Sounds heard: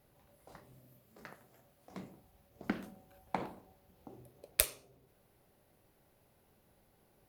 footsteps, light switch